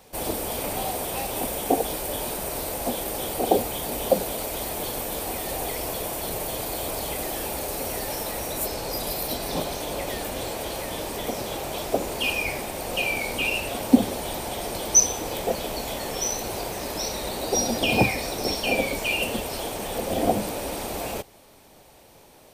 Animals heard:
African Emerald Cuckoo, Cinnamon-chested Bee-eater